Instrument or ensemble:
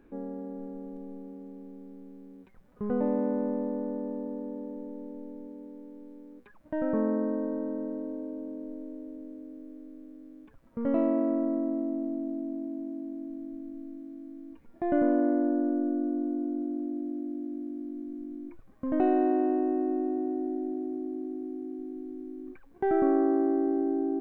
electric guitar